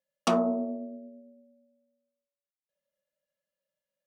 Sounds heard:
snare drum, drum, percussion, musical instrument, music